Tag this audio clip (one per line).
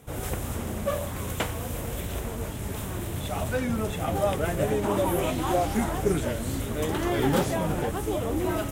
multi-cultural
turkish
cultural
dutch
netherlands
binaural
moroccan
field-recording
market
multi